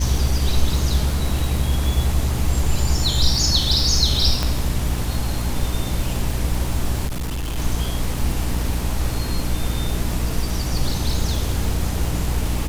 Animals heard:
Black-capped Chickadee, Chestnut-sided Warbler, Common Yellowthroat